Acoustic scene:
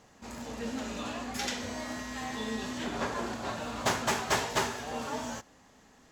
cafe